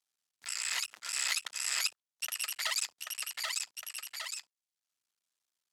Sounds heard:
bird, wild animals, animal